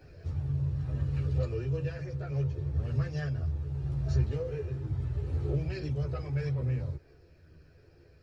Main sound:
speech